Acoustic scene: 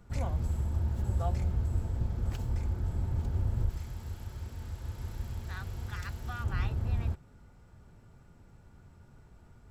car